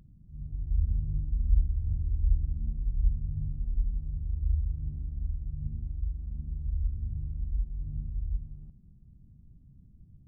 Dark Sci-Fi Wind
Short dark noise background for sci-fi hallways, space ships, etc.
wind, dark, synth, sci-fi, atmosphere